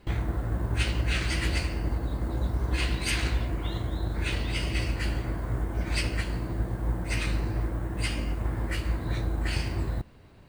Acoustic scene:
park